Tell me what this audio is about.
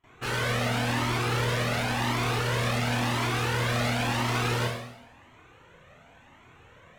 TV Static Morphagene Reel
Included on this Reel are 40 Splices of static, captured while scanning the VL, VF and UHF bands on an analog television set. Since the U.S. conversion to digital broadcast signals in 2009, these bands have been providing endless streams of noise for all to enjoy.
analog-broadcast, morphagene, static